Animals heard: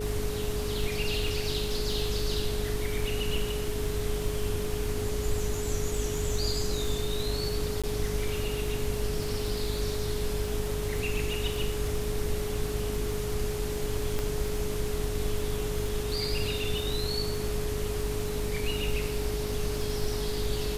American Robin, Black-and-white Warbler, Chestnut-sided Warbler, Eastern Wood pewee, Ovenbird, Yellow-rumped Warbler